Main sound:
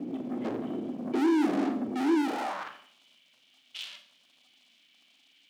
throat clearing